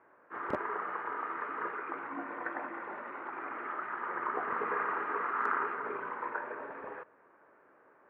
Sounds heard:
sink (filling or washing), water tap and faucet, water, domestic sounds and home sounds